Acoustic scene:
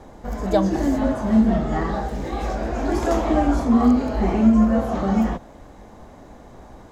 crowded indoor